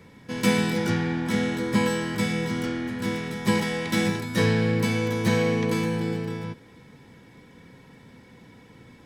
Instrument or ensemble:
acoustic guitar